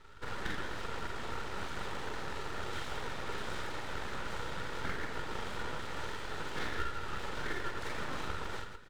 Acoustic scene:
cafe